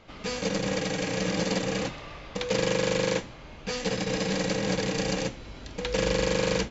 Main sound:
slide rail